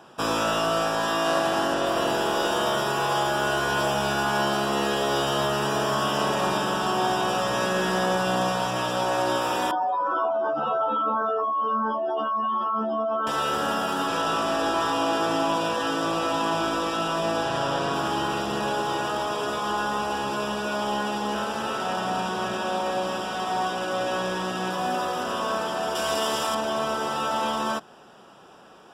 VCV Rack patch
ambient, cinematic, digital, drone, electronic, loop, modular, pad, soundscape, space, synth, synthesizer